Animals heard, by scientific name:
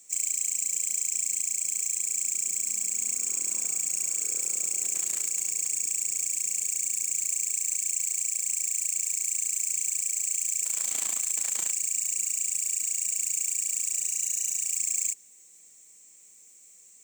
Mecopoda elongata